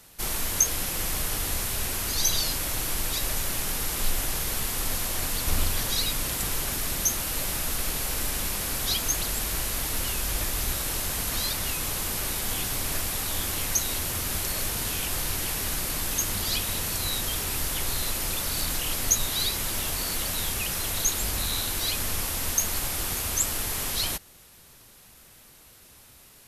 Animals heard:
Eurasian Skylark, Hawaii Amakihi